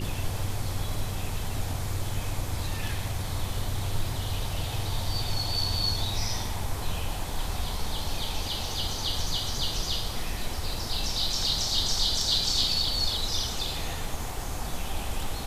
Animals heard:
Black-and-white Warbler, Black-throated Green Warbler, Blue Jay, Eastern Wood pewee, Ovenbird, Red-eyed Vireo